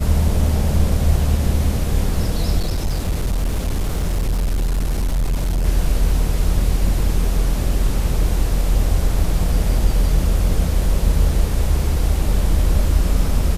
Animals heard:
Magnolia Warbler, Yellow-rumped Warbler